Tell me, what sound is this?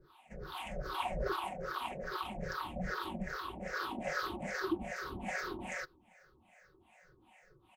Water in Qawra, Malta
Recording of waves getting into cracks of a rocky shore at the the Mediterranean Sea, taken in Qawra, Malta (26.11.2018).
sea, seaside, shore, rocks, malta, waves, water